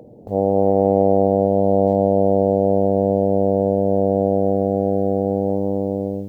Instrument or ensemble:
french horn